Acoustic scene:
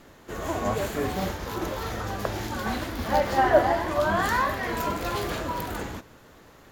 crowded indoor